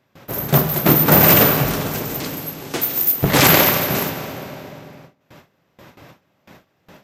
Marleys Approach
Marley approaches dragging his chains and cashboxes.
Recorded for the Stormy Weather Players' production of Dickens' "A Christmas Carol".
rattle, shake, chains